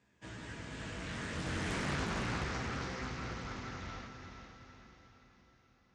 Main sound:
pump